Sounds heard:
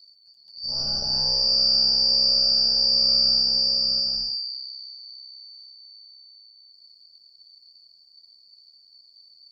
bowed string instrument, musical instrument, music